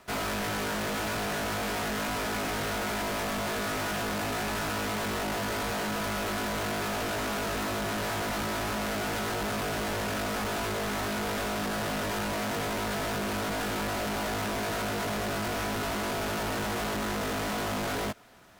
Very Much Distortion
40 Seconds of pure distortion. Nothing more to say. A bit of a mistake happened, while playing with Audacity.
distortion, much, very